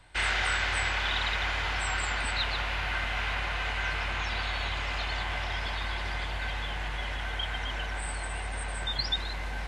Train Pass Close 1
A recording of a close pass by an inter-city (fairly fast) train. It was recorded about 5m away from where the train passes. There are some birds singing and the low hum is from the electricity pylons that run overhead.
electric, inter-city, train, field-recording